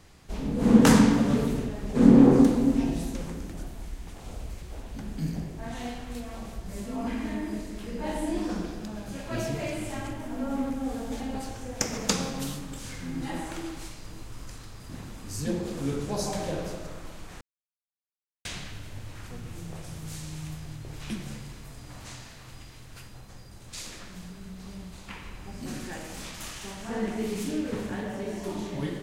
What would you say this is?
At the poll office for the french presidential elections